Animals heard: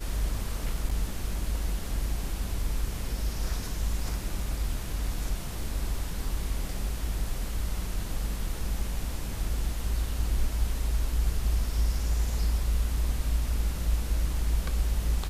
Northern Parula